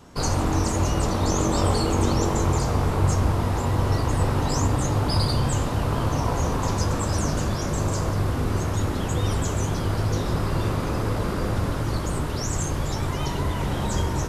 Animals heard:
Rufous-capped Warbler, Tropical Kingbird